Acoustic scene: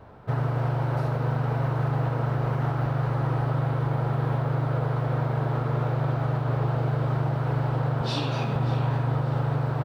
elevator